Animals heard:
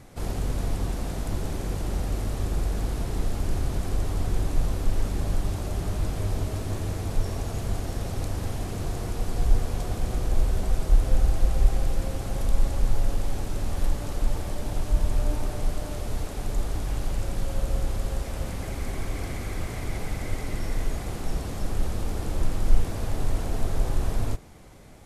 Red-bellied Woodpecker, unidentified bird